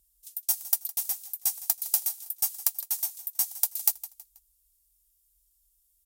track12 nokick
part of kicks set